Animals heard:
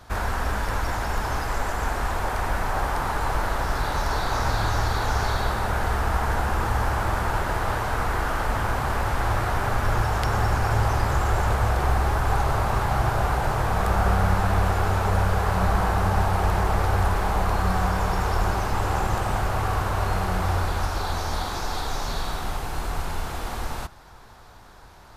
Blackburnian Warbler, Ovenbird